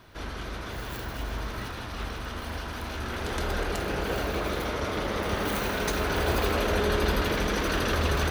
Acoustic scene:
residential area